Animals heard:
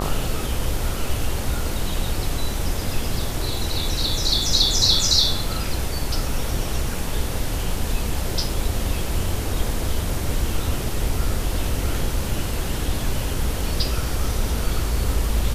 American Crow, American Robin, Black-throated Green Warbler, Ovenbird, Red-eyed Vireo, Winter Wren